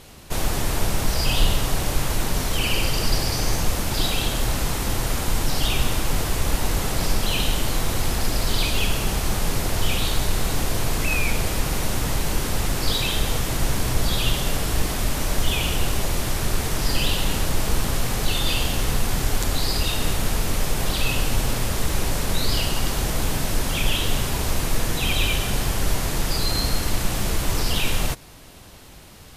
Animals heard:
Black-throated Blue Warbler, Broad-winged Hawk, Great Crested Flycatcher, Red-eyed Vireo